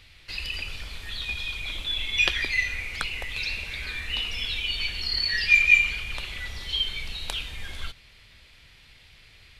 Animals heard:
Apapane, Iiwi, Red-billed Leiothrix